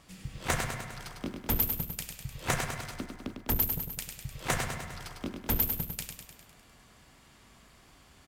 Percussive Loop 2
This is another percussion loop I made from items lying around my house.
percussion-loop, percussion